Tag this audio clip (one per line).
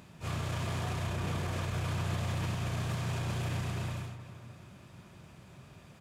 campus-upf
car
centre
comercial
glories
mall
motor
park
parking
shopping
UPF-CS13